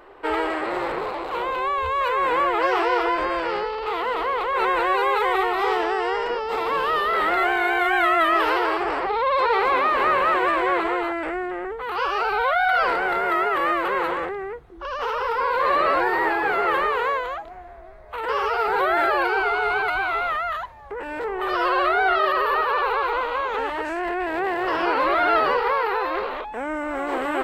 9 little ones
Our neighbors got 9 labrador retrievers yesterday, and this is what they sound like.
I think they sound more like dolphins than dogs..